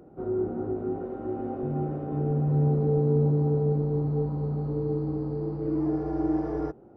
A menacing electronic soundscape with a dark science-fiction ambience - part of my Strange and Sci-fi 2 pack which aims to provide sounds for use as backgrounds to music, film, animation, or even games.
ambience, atmosphere, cinematic, dark, electro, electronic, music, noise, processed, science-fiction, sci-fi, soundscape, synth